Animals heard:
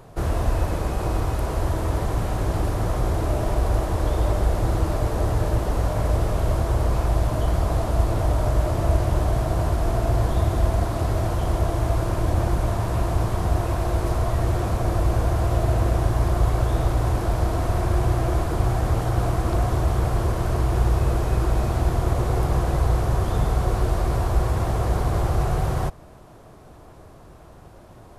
Tufted Titmouse, unidentified bird